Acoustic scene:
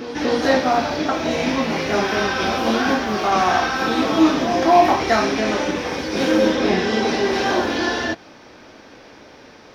restaurant